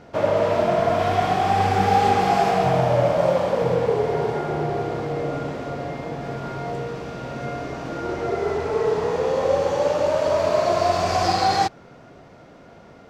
Taipei air raid sirens
Standard bi-annual Taipei air raid drill at 2:00 in the afternoon. All citizens are required to get off the streets & stay indoors until the all-clear signal sounds 30 minutes later.
field-recording, raw